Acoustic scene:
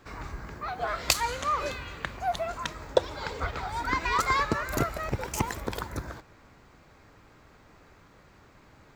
park